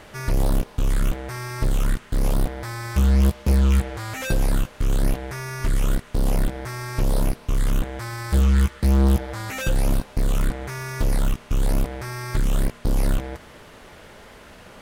Square hard bass =D distortion here works very well.
weird, bass, distortion, square